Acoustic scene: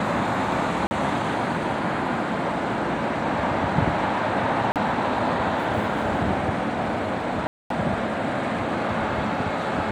street